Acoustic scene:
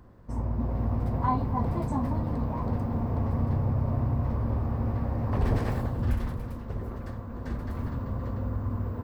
bus